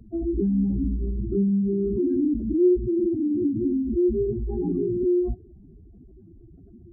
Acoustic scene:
cafe